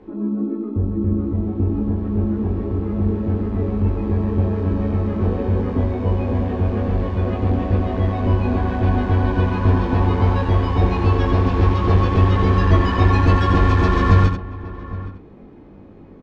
tense synth build up
A tense, evolving synth build up (108 bpm). Good for an evoking an unsettling or mysterious mood.
mysterious, unsettling, synth, build-up, ominous, dark, movie, cinematic, suspense, suspenseful, tense, 108bpm, tension